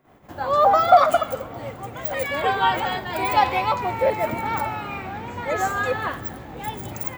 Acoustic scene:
residential area